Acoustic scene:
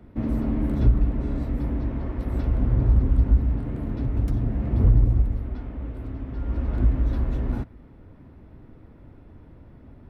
car